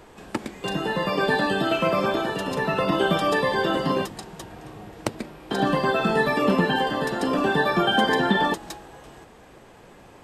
WOF slots3
Slot machine noises, Wheel of fortune bell, player saying “Come on big money” in background, losing and putting in more money into machine.
Casino, noises, clicking, machine, background, slot